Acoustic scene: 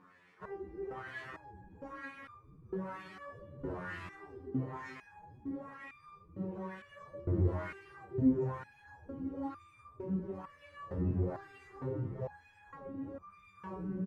car